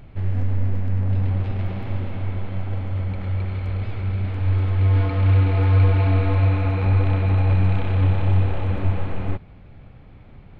Drone OminousDistortion
A dark rumbly drone with intermittent higher frequency elements, all with a distorted flavor. Made with Native Instruments' Metaphysical Function.
Note: you may hear squeaking sounds or other artifacts in the compressed online preview. The file you download will not have these issues.
drone, low, distortion, suspense, dark, scary, horror, rumble, deep, ominous, sci-fi, thriller